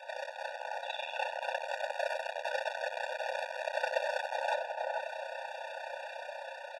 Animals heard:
Red-eyed Vireo